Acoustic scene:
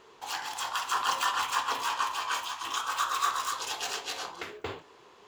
restroom